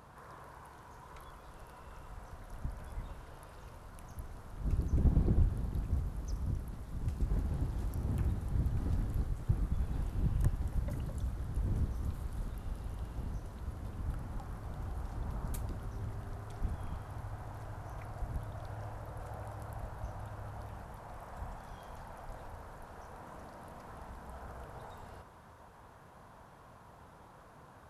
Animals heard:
Blue Jay, Red-winged Blackbird, Swamp Sparrow